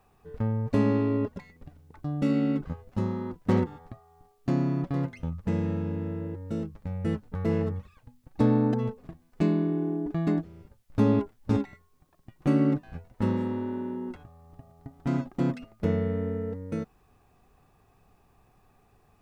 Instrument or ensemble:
acoustic guitar